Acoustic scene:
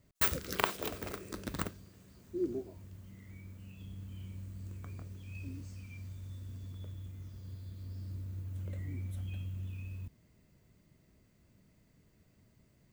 park